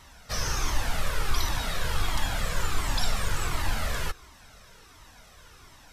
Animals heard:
Black-capped Chickadee, Black-throated Blue Warbler, Blackburnian Warbler, Hairy Woodpecker